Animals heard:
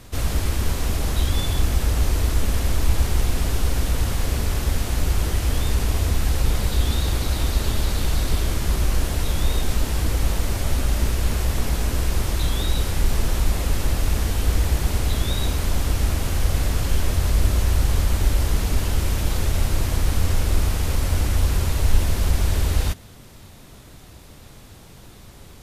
Ovenbird, Yellow-bellied Flycatcher